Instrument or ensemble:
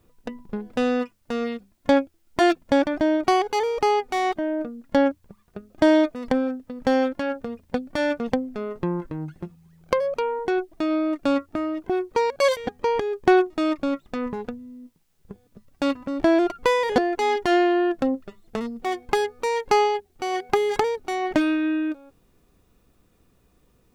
acoustic guitar